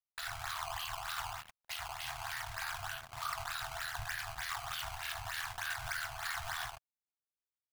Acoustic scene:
restroom